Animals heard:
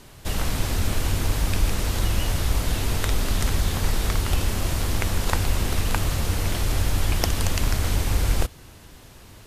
Ovenbird